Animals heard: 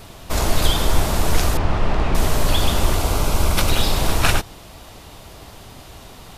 Red-eyed Vireo